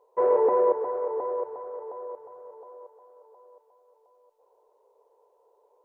Soft Echo Sweep
A soft transition effect with light delay and reverb processing.
FX, effect, sound-effect, transition